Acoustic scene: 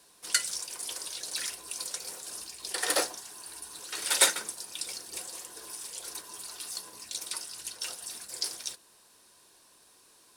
kitchen